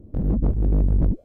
sherman cable33
I did some jamming with my Sherman Filterbank 2 an a loose cable, witch i touched. It gave a very special bass sound, sometimes sweeps, percussive and very strange plops an plucks...
cable, dc, analouge, analog, fat, sherman, ac, electro, touch, current, filterbank, noise, filter, phat